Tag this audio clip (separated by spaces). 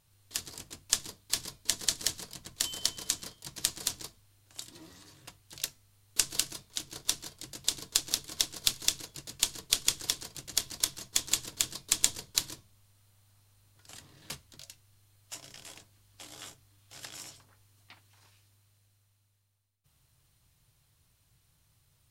field-recording manual-typewriter olivetti-lettra-22 sound-effect typewriter